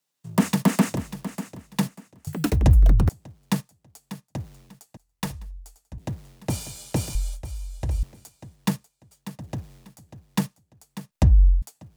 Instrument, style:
drum kit, hiphop